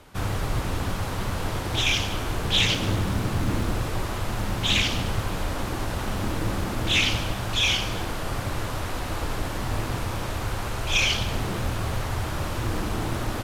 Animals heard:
Blue Jay